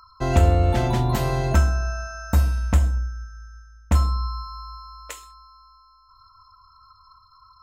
A short jingle made in Studio One with stock instruments. If you get to use it, I'd love to see the end product.
loop, melody, waltz, loopable, music-box, soft, melancholic, tune, game, music, accordion, free, nice, jingle